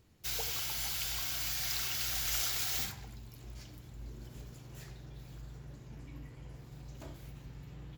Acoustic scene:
restroom